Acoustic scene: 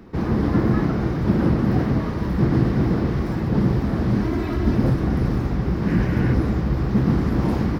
subway